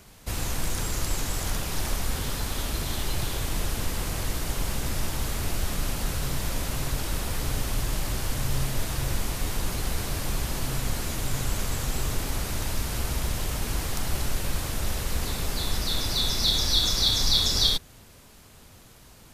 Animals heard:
Blackburnian Warbler, Ovenbird